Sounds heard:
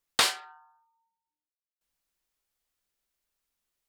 snare drum, drum, percussion, musical instrument, music